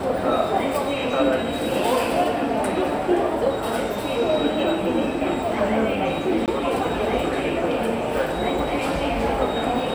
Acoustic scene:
subway station